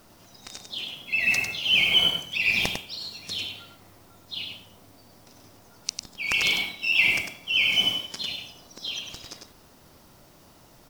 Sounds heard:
bird vocalization and bird call and bird song, bird, wild animals, animal